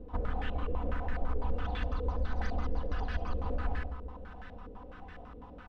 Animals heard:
Black-throated Blue Warbler, Ovenbird, Red-eyed Vireo